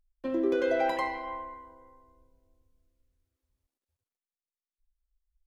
Glissando on a harp from low to high for 6 seconds. To be used in a quiz if, for example, a correct answer has been given to a question. But the sound can also be used for other parts: as a result of a wizard, witch or fairy. Good luck with it.